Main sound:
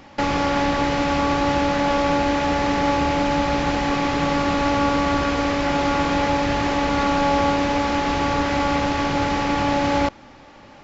fan